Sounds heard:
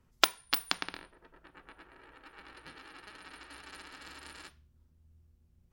coin (dropping), domestic sounds and home sounds